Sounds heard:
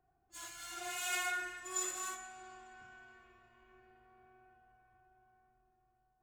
screech